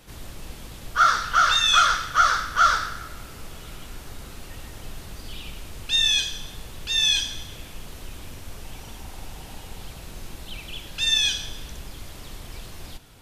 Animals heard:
American Crow, Blue Jay, Northern Flicker, Ovenbird, Red-eyed Vireo